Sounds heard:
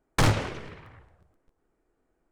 gunshot and gunfire, explosion